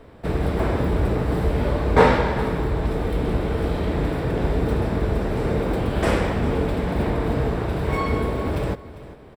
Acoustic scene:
subway station